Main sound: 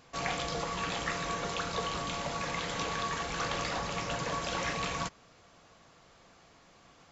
pump